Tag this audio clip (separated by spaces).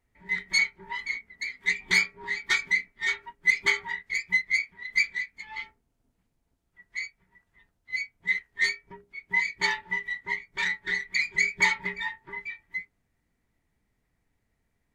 bucket creak cringe metal sqeak